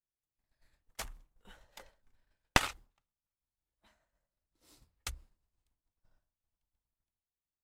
Continuous digging, First couple of seconds are messy, after that should be a clean recording. Birds. Wind. Outdoor digging. Possibly some breathing.
Digging, earth, field-recording, grave, nature